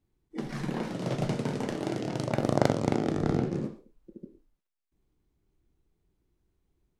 Plastic ball rolling 2
A small plastic ball (hard plastic) rolling on my kitchen floor. I believe it is a stress ball. The rolling of the ball was achieved with the help of a dear friend.
ball, floor, Plastic, rolling, stressball, toy